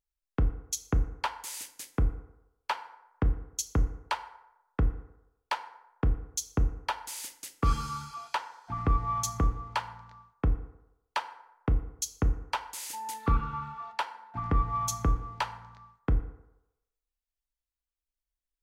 a quick simple drum loop I made in Logic Pro X. loops twice, 2nd time is with added synth samples